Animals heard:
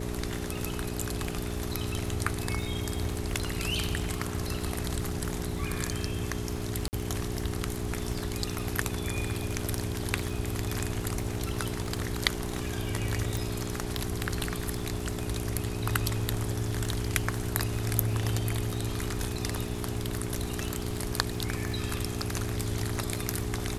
Blue Jay, Great Crested Flycatcher, Wood Thrush